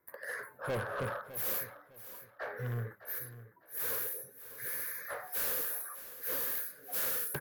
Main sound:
sigh